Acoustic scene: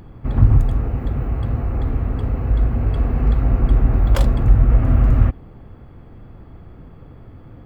car